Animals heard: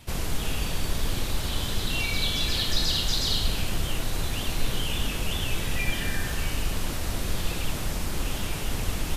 Ovenbird, Red-eyed Vireo, Scarlet Tanager, Veery, Wood Thrush